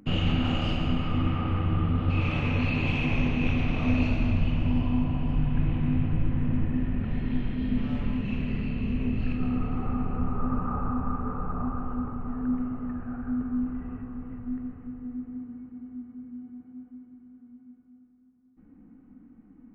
Horror Soundscape 1
Game, Drone, Horror, Dark, Atmosphere, Soundscape, Song, Scary, Creepy, Spooky, Cinematic, Ambient